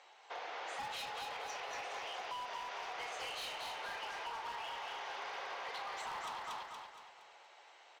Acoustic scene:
subway